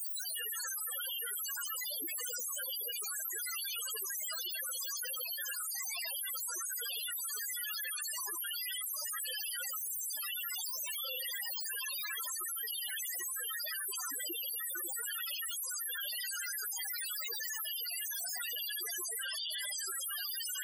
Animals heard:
Erckel's Francolin